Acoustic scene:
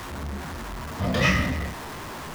elevator